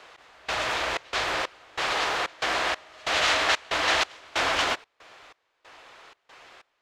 April Rain At Night
A nice little recording done from my apartment window in Bucharest during a lovely April night. A car passes, several thunders, varying in intensity and distance.